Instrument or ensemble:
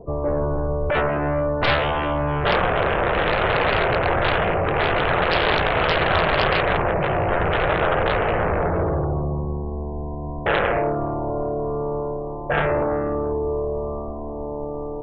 solo piano